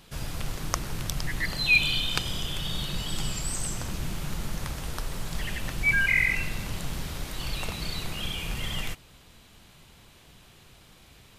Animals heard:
Bay-breasted Warbler, Black-throated Blue Warbler, Veery, Wood Thrush, Yellow-rumped Warbler